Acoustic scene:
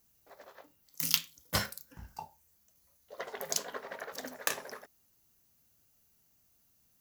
restroom